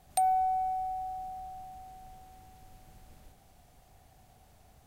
one-shot music box tone, recorded by ZOOM H2, separated and normalized